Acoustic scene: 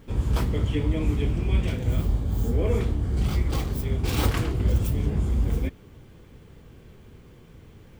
crowded indoor